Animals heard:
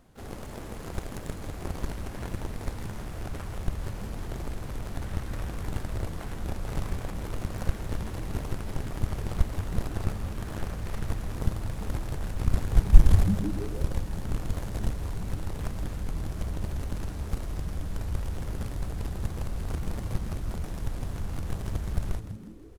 Canada Goose